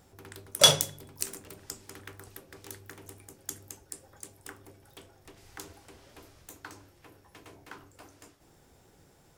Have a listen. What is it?
Me running my shower faucet in my bathroom.